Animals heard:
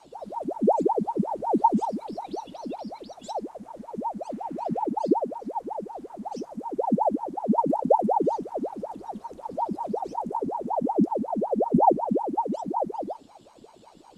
Hawaii Amakihi